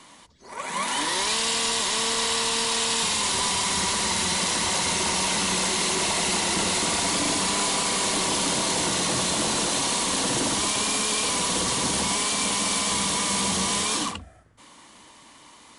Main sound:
chainsaw